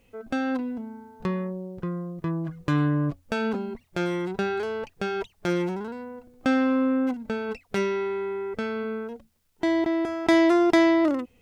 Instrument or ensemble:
acoustic guitar